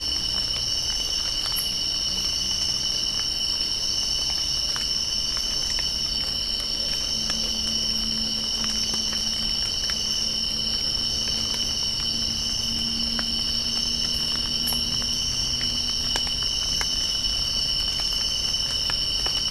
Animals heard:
White-eared Ground-Sparrow